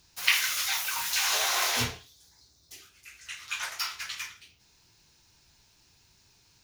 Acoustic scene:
restroom